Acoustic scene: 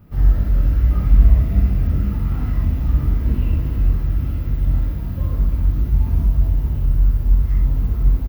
residential area